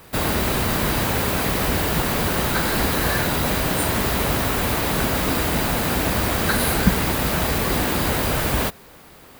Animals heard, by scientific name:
Poecilimon lodosi